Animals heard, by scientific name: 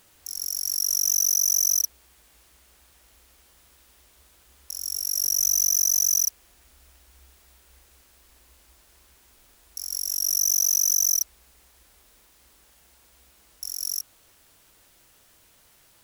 Pteronemobius heydenii